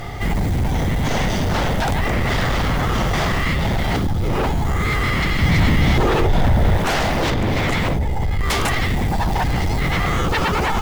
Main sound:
mosquito